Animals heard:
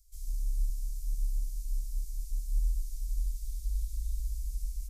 Ovenbird